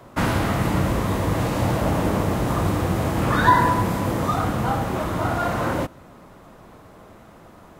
Atmo - Suburbia #18 (overdone)
This one is overdone by experimenting with too many VST Filters... ^-(
..urban ambience with local residents talking, some moderate, yet constant traffic, a plane at the end and featuring the sound of love.
Includes people talking in the background, some distant cars, a church bell, one or two planes about to land, people opening and closing the back door. As special appearance, there is someone having a joyful time (or -less probable- screaming of pain repeatedly) throughout the whole lenght of the recording.
Recorded in stereo on March, 11th 2018 at 09:00 PM.
moderate, evening, backyard, ambience, background, court, field-recording, urban, voices, city, traffic, ambiance, suburbian, distant, atmosphere, neighbourhood, soundscape